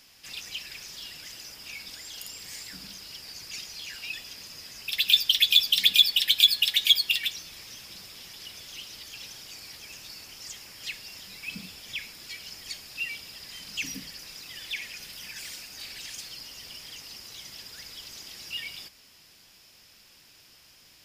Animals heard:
Common Bulbul